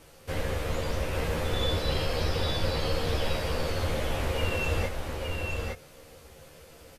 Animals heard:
Hermit Thrush, Orange-crowned Warbler, Pacific-slope Flycatcher